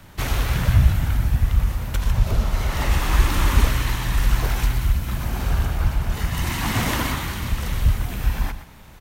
Beach Breeze And Waves 2
Recording of waves and gentle breeze at dusk on Alki Beach Park near Seattle, WA. Recording 2.
Gentle, Natural, Nature, Ocean, Sounds